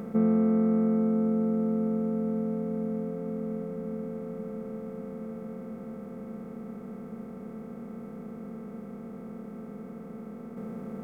F Major. A (5th) string 8th fret, D (4th) string 7th fret, G (3rd) string 5th fret. If any of these samples have any errors or faults, please tell me.
acoustic, bar-chords, chords, guitar, nylon-guitar